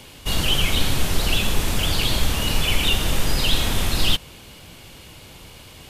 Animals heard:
Red-eyed Vireo